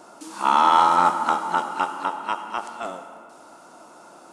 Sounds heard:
laughter, human voice